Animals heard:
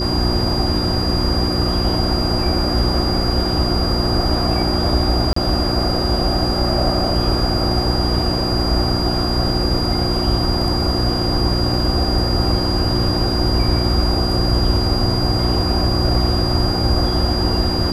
unidentified bird